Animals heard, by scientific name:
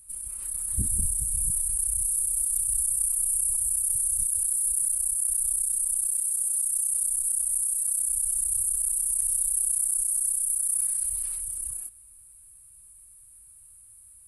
Okanagana canescens